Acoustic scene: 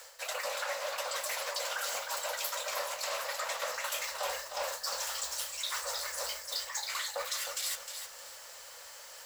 kitchen